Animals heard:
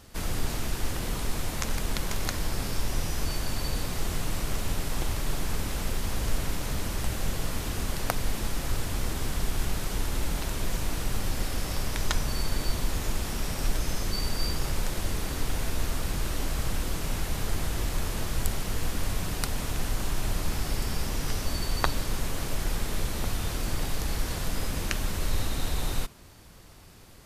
Black-throated Green Warbler, Winter Wren